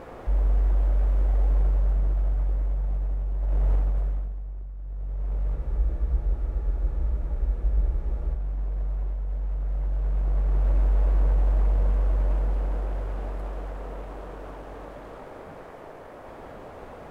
Fan Buzz Very Close 1
edited, foley, free, frequency, h5, high, high-quality, Oscillation, pattern, Pulsating, Repeating, sample, sound, stereo, zoom